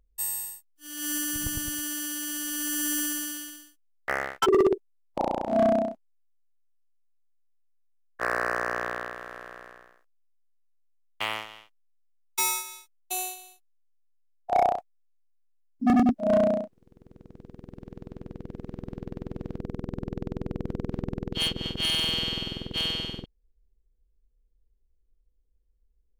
additive synthesis with controlled parameters